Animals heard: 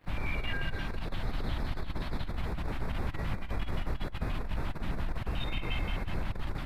Hermit Thrush, Ovenbird, Wood Thrush